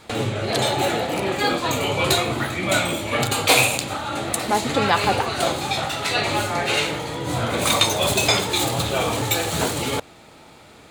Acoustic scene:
restaurant